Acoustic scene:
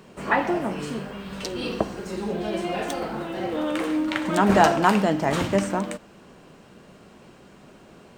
crowded indoor